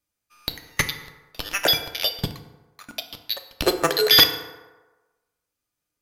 This is a short sample of some random blatherings from my bent Ti Math & Spell. Typical phoneme randomness.